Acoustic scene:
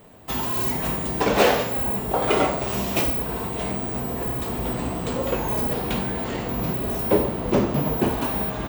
cafe